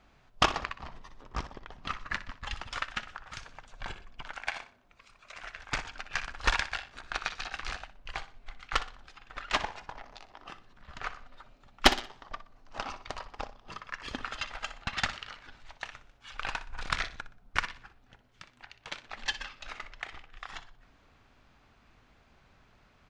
cassette manipulations
Manual handling of a cassette opening and closing the case removing and storing the cassette
AudioDramaHub, button, cassette, machine, postproduction, sfx, sound-design, tape